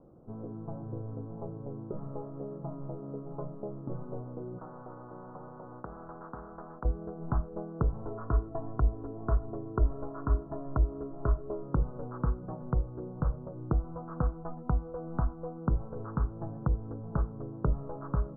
SYNTH LOOP
electro, loop, techno